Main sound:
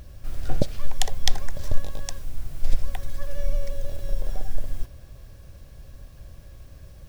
mosquito